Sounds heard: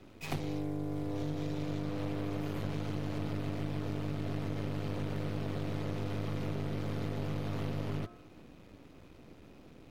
microwave